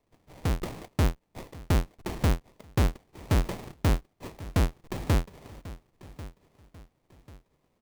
Drum Loop incorporating a Polaroid sample and a kick. 84BPM